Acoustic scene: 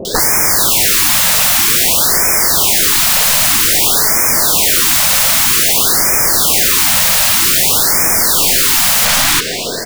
park